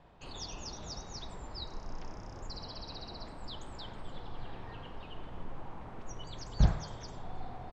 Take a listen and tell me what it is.
Sk310308 woodland voices
The sounds of a spring day at Skipwith Common, Yorkshire, England. Many birds can be heard as well as the sound of walkers and their dogs.